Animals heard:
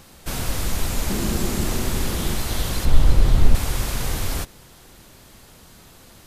Blackburnian Warbler, Ovenbird